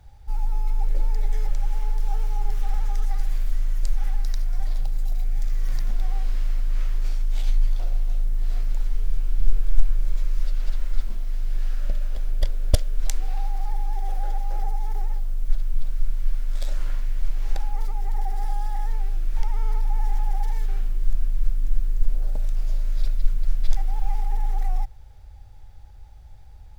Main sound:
mosquito